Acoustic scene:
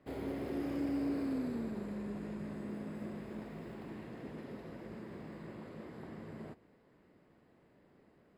street